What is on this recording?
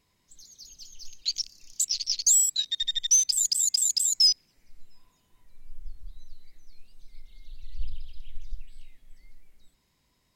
Dawn chorus Ashdown Forrest Distact Cuckoo
Early (for me) morning recording of the spring dawn chorus over Ashdown Forest on the 30th April 2016 around 5 am.
bird-song, blackbird-song, Ashdown-forest, call, Chiffchaff-song, cuckoo, Dawn-chorus